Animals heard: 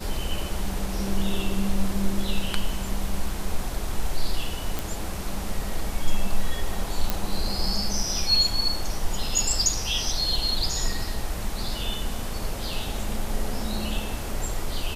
Black-capped Chickadee, Black-throated Green Warbler, Blue Jay, Hermit Thrush, Red-eyed Vireo, Yellow-rumped Warbler